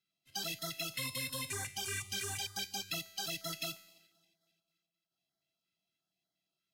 Riff 8 170BPM
Oldskool style hardcore synth riff loop for use in hardcore dance music.
170bpm, 90s, bouncy, happy-hardcore, riff, synth